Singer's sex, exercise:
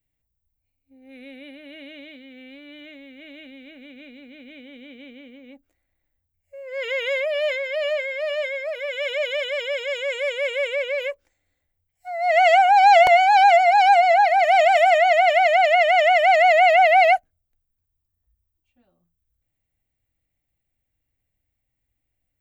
female, long tones